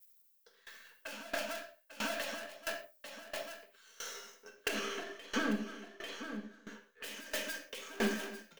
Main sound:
cough